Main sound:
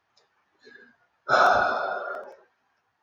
sigh